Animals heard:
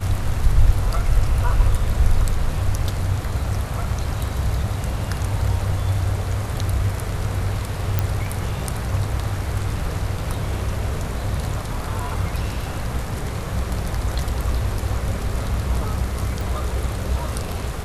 Canada Goose, Red-winged Blackbird